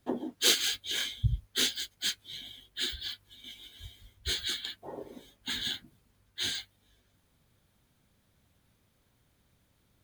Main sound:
sniff